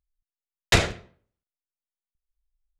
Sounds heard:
gunshot and gunfire, explosion